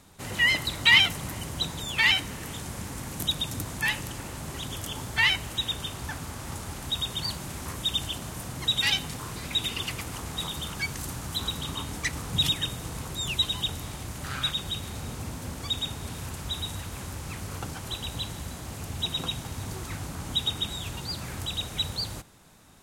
20180912.marsh.ambiance-084
Pond ambiance with bird callings (mostly Black-winged Stilt). EM172 Matched Stereo Pair (Clippy XLR, by FEL Communications Ltd) into Sound Devices Mixpre-3. Recorded near Dehesa de Abajo, Puebla del Rio (Sevilla, S Spain)
birds, black-winged-stilt, donana, field-recording, marshes, nature, south-spain, summer